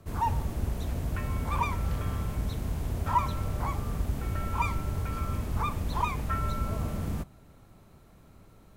A stereo field recording of Alcatraz island which has a bouy on the L side and bugs/seagull on the R side